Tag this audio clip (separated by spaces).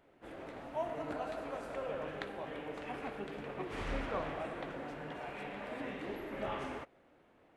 museum steps footsteps ambience british-museum voices field-recording atmosphere